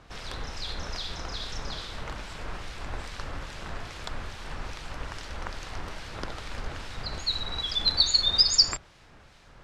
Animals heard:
Ovenbird, Winter Wren